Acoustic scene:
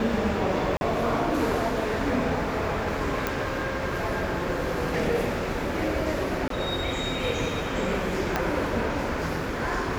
subway station